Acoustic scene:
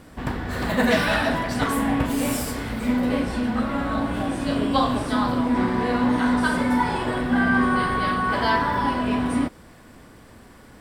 cafe